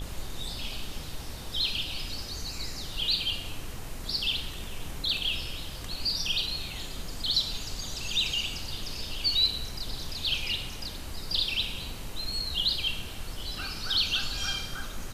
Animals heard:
American Crow, Black-and-white Warbler, Blue Jay, Chestnut-sided Warbler, Eastern Wood pewee, Ovenbird, Red-eyed Vireo